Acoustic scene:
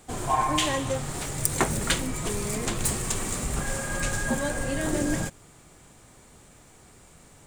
subway